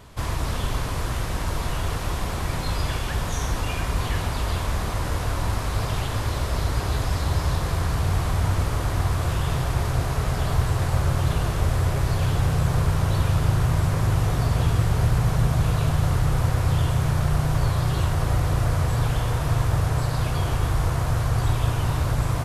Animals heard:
Gray Catbird